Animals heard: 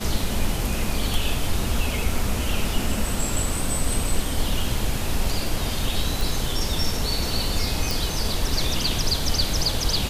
American Robin, Black-throated Blue Warbler, Blackpoll Warbler, Eastern Wood pewee, Indigo Bunting, Ovenbird, Red-eyed Vireo